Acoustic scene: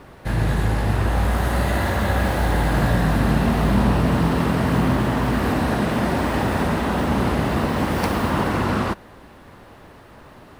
residential area